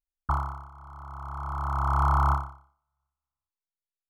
This is the second in a multisapled pack.
It is the note C#. The samples are every semitone for 2 octaves. These can be used as pad with loop points added where you want it to sustain.